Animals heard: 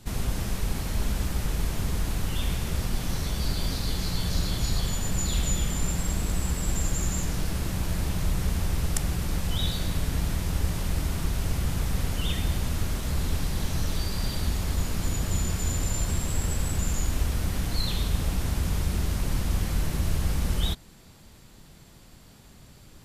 Black-throated Green Warbler, Blue-headed Vireo, Golden-crowned Kinglet, Ovenbird